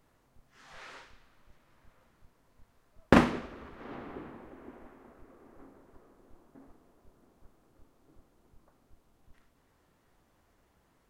A single fireworks rocket. Recorded with a Zoom H1.
fire-works, rockets, explosion, boom, new, bomb, firecrackers, bang, new-years-eve, fireworks, year, rocket